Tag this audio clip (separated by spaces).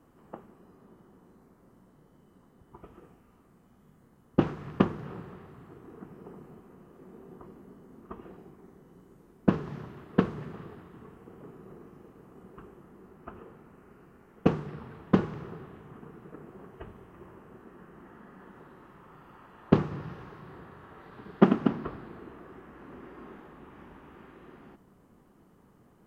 fire-crackers rockets